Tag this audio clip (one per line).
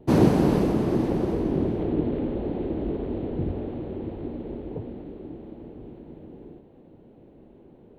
dive
underwater